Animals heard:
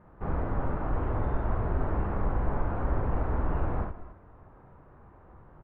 Black-headed Grosbeak, Hermit Thrush, Hermit Warbler